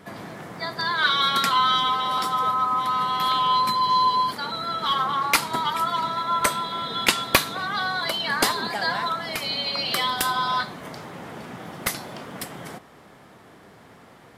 Garden Workers With Radio - Nanning China 01
A recording of a group of female garden workers early one morning in Nanning China. One of the ladies had a small, portable radio playing while they dug away at the earth with their gardening tools. Recorded on my iPhone4.